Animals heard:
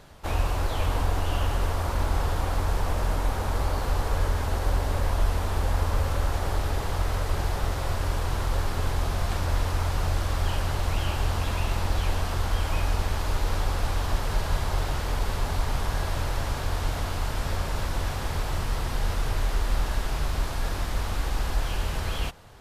Eastern Wood pewee, Scarlet Tanager